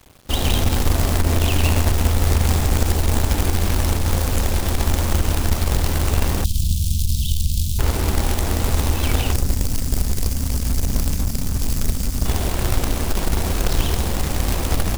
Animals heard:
Red-eyed Vireo